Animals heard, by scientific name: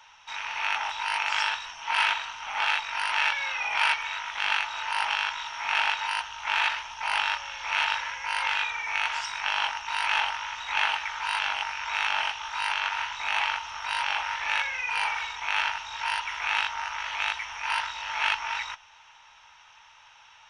Dendropsophus minutus, Physalaemus albonotatus, Pithecopus azureus, Scinax fuscovarius